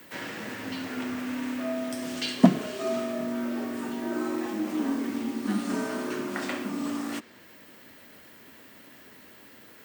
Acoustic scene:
cafe